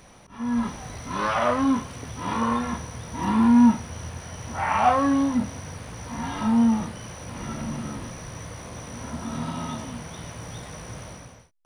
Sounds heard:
cricket, growling, insect, wild animals, animal